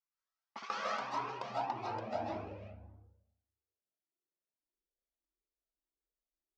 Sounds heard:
drum, percussion, musical instrument, music